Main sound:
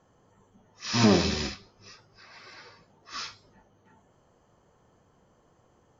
sniff